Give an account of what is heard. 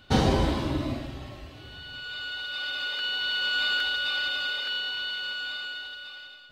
An explosion followed by a flaegeolet on a violin. Used in POLAR.
ambient, bomb, boom, explosive